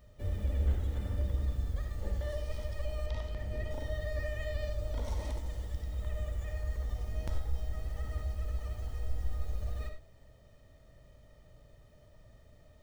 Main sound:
mosquito